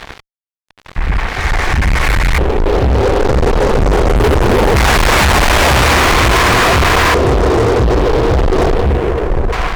Tuning car bass techno A84
a car with loud music inside, the windows of the car are closed.
it's very short but intense.